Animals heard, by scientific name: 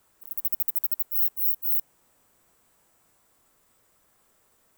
Neocallicrania selligera